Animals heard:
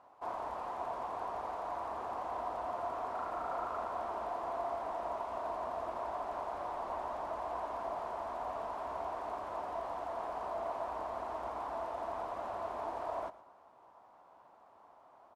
Downy Woodpecker